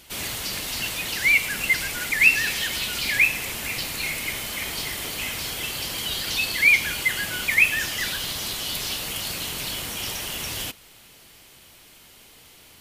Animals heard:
Cape Robin-Chat